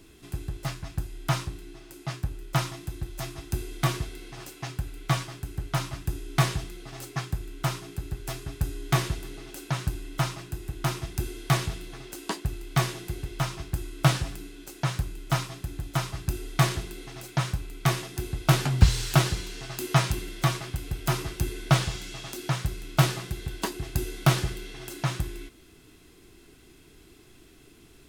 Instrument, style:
drum kit, afrobeat